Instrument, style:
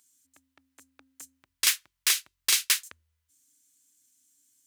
drum kit, rock